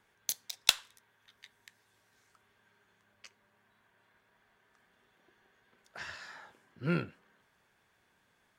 Opening can, drinking, and Male saying "I like Beer"
My buddy opens up a can, takes a drink or two, goes "ah" followed by "mm" and then says, "I like beer. Beer and boobs - the B's...Ah!" There is one other "B" he loves, but we shouldn't mention it here.
opening, refreshed, beer-can, tin, can, drink, bottle, beer, soda, s, drinking, male, coke, human, beverage, ah, mm, man, gulp, boobs, Mmm, B, voice, open, I-like-beer, aluminum-can